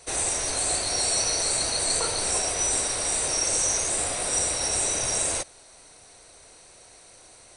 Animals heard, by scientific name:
Boana faber